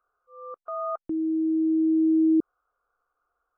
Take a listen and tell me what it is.
DS FH Fanny tones 4
Fanny asks…”que significa” “what does it mean?”, processed changing pitch, fade n synthesis
Zoom h4, hi gain.
beep, short, tone